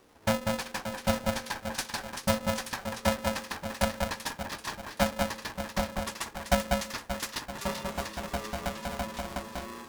BR 038 VN ethnic
North Vietnamese ethnic music.
Villagers perform north Vietnamese ethnic music, songs and dances.
Recorded in September 2008, with a Boss Micro BR.
ambience, dance, drums, ethnic, Field-recording, gong, instruments, music, North-Vietnam, people, Vietnam, village, voice